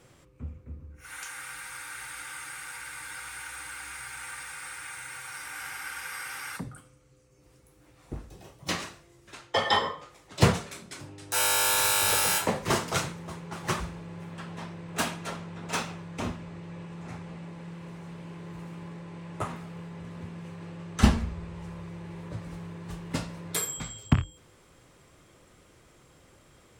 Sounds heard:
bell ringing, cutlery dishes, microwave, running water